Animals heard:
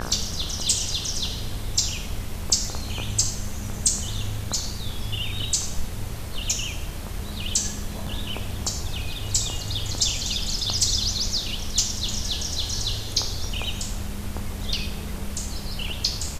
Chestnut-sided Warbler, Eastern Chipmunk, Eastern Wood pewee, Hermit Thrush, Ovenbird, Red-eyed Vireo